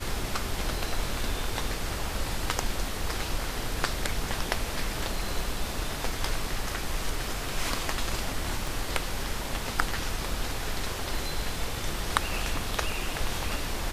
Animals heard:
Black-capped Chickadee, Scarlet Tanager